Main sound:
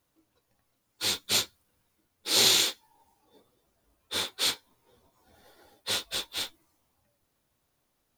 sniff